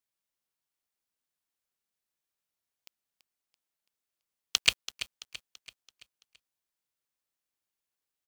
1. ballpoint clicking
ballpoint pen clicking
CZ, Czech, Panska